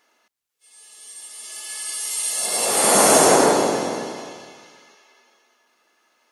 Long Flashback Transition
A short, whooshy sound for use during a cinematic transition to a flashback or something. I made it for my short film and it was very useful, so I thought I'd share for free.
adobe-audition, cymbal, effect, fade, flashback, free, transition, whoosh, woosh